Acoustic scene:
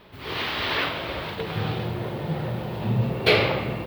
elevator